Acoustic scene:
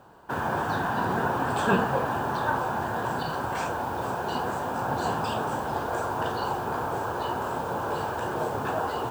residential area